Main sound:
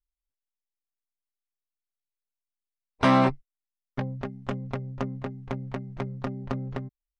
guitar